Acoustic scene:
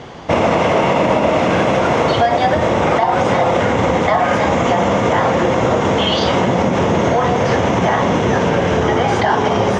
subway